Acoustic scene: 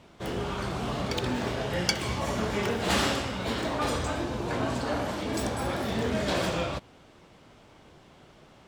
restaurant